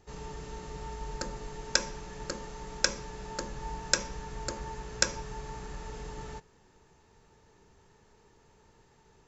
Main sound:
valve